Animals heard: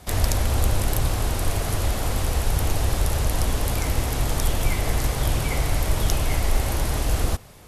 Northern Cardinal